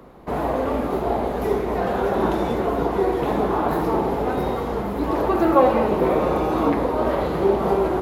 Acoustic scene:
subway station